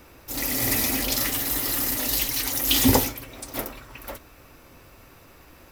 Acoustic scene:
kitchen